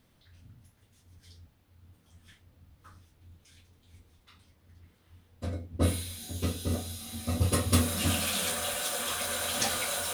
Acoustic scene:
restroom